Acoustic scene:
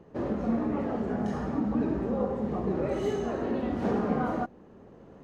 crowded indoor